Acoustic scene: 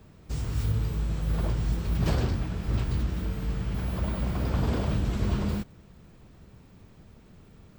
bus